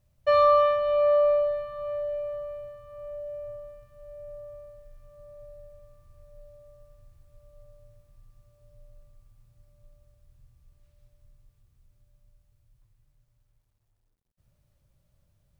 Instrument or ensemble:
grand piano